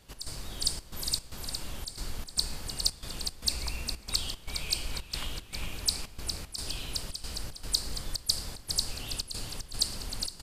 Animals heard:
Eastern Chipmunk, Hermit Thrush, Scarlet Tanager